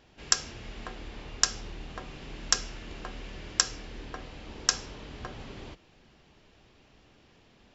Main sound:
valve